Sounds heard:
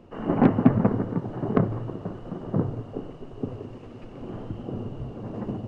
thunder, thunderstorm